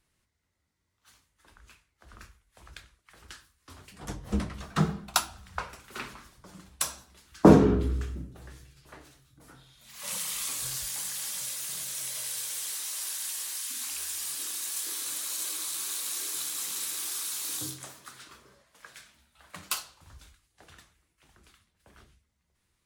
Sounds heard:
door open close, footsteps, light switch, running water